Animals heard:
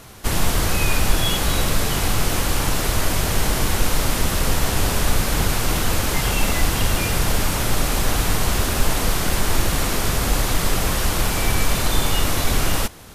Hermit Thrush